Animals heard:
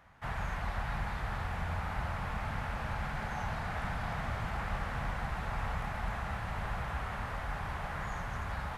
Black-capped Chickadee